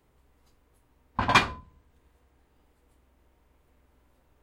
Setting a cast iron pan down on a stove top